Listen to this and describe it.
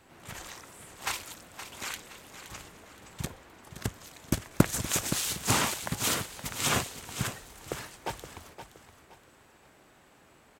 Hiking on Soft Ground 1 - Through Mud Then Slipping
Sound of heavy footsteps on soft ground and through mud. Included bit near the end that sounds like me slipping on the mud.
Recorded at Springbrook National Park, Queensland using the Zoom H6 Mid-side module.
steps, mud, ground, walking, footsteps, feet, foot, hiking, heavy, footstep, fall, walk, slip, step